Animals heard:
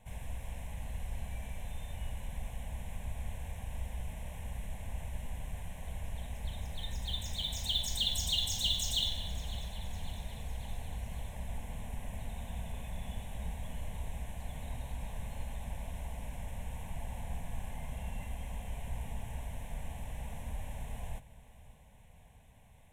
Black-throated Blue Warbler, Black-throated Green Warbler, Hermit Thrush, Ovenbird, Winter Wren